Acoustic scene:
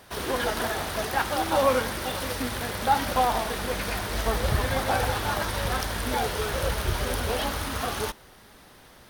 park